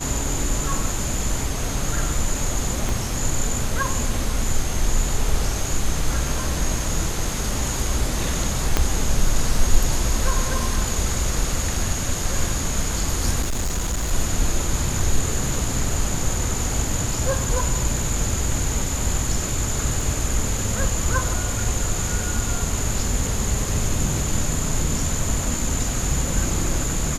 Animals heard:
Rufous-capped Warbler